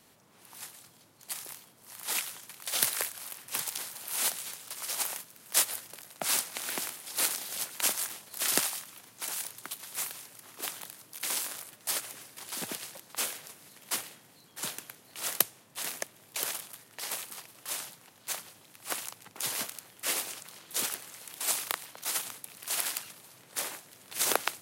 Woodland Walk Through Leaves
Woodland walk through dried leaves across the path
wood, scrunch, walk, leaves, twigs, footsteps